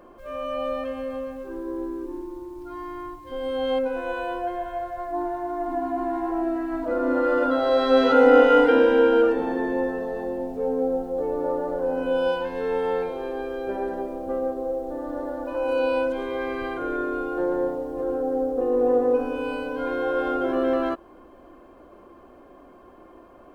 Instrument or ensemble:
wind octet